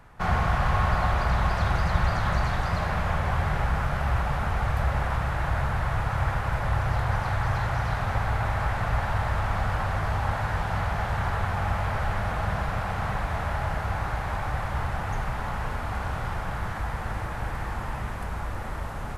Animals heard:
Ovenbird, unidentified bird